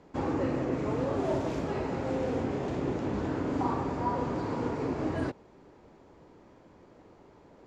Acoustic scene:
subway station